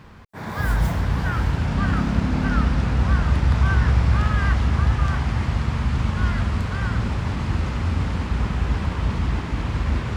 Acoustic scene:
residential area